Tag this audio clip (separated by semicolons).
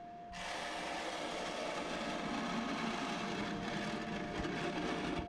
hiss; metal; cloth; object; swish; fabric; slide